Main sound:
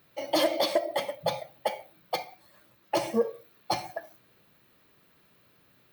cough